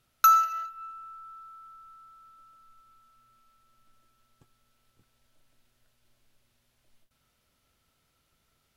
MUSIC BOX E 2
9th In chromatic order.
chimes, music-box